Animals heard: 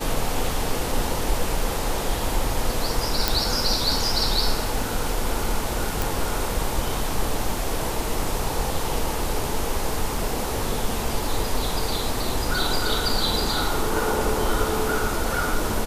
American Crow, Common Yellowthroat, Ovenbird